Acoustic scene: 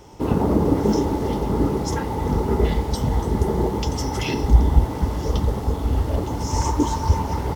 subway